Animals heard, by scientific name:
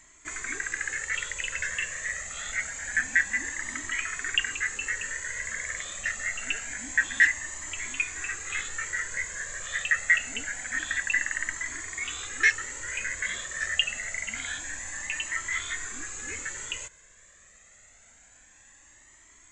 Boana bischoffi, Leptodactylus latrans, Sphaenorhynchus surdus